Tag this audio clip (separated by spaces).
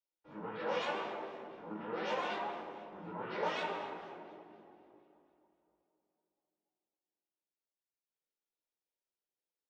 unearthly bizarre pro technica dreamlike